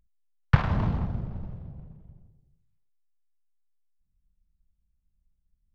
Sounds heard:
explosion